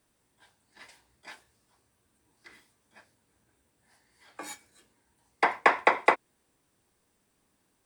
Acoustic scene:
kitchen